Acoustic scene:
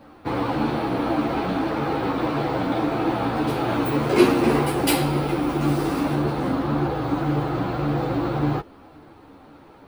elevator